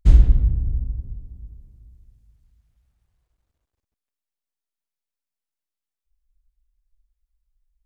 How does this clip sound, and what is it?
A short flame burst sound for use in all things combustible, for me I see it being used for background noises of furnaces or perhaps fire-related forms of industry. Mainly experimented with carbon dioxide expulsions out of cans, using plugin effects in different positions (as these change the input of those effects in the final mix - it can affect it in different ways).
burst, effect, explosive, fire, flame, heat, sfx, soda, soft, sound, temperature, warm, wispy